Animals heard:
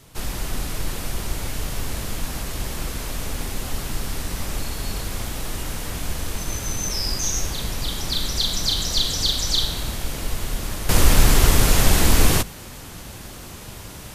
Black-throated Green Warbler, Ovenbird